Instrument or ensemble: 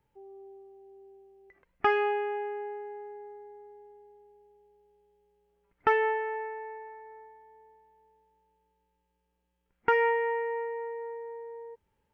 electric guitar